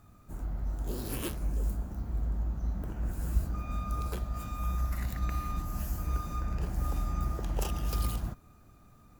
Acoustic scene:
residential area